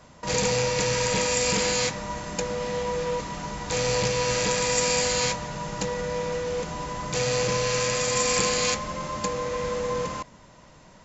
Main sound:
slide rail